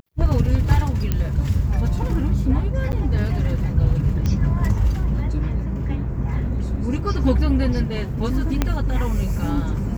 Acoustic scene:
car